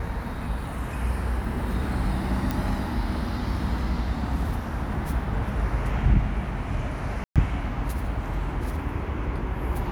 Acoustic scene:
residential area